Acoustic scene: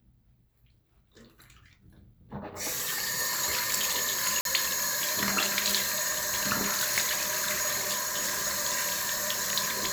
restroom